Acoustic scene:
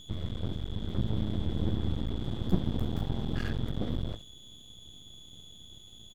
bus